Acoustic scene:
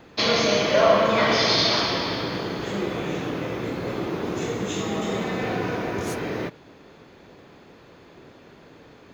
subway station